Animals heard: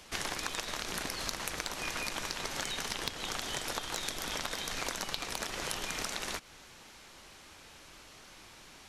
Iiwi